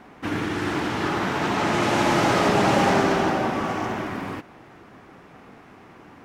Highway Traffic
Taken at the highway near where I live, just a series of sounds of traffic on the highway.